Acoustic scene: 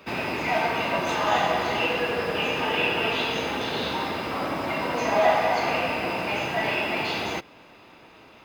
subway station